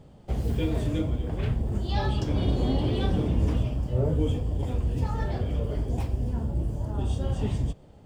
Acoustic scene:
crowded indoor